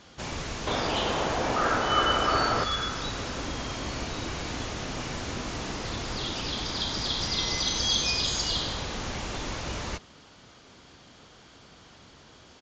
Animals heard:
American Crow, Black-throated Green Warbler, Hermit Thrush, Ovenbird, Red-eyed Vireo